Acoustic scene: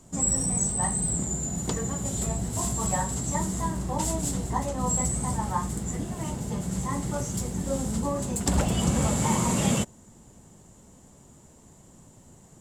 subway